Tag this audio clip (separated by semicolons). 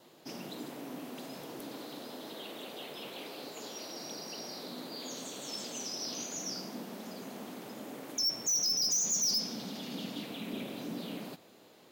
nature; spring; birds; ambiance; forest; field-recording; south-spain